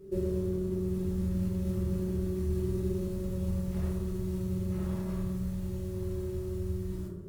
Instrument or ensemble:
grand piano